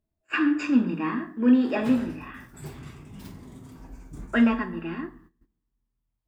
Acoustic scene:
elevator